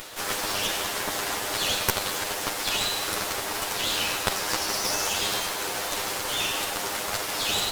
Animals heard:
Black-throated Blue Warbler, Red-eyed Vireo